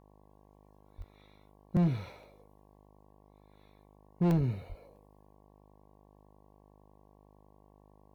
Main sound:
sigh